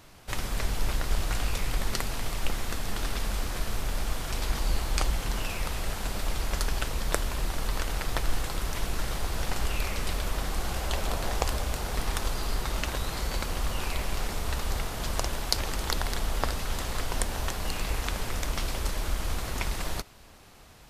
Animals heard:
Eastern Wood pewee, Veery